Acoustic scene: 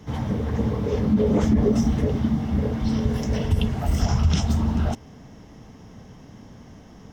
bus